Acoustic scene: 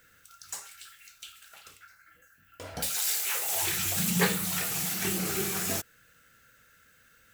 restroom